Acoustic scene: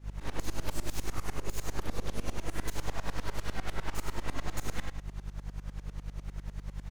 restaurant